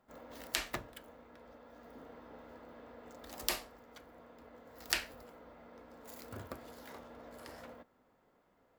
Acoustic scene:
kitchen